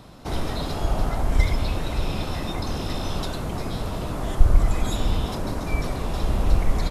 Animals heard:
Common Grackle, Red-winged Blackbird